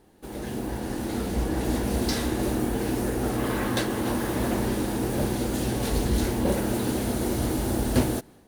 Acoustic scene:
cafe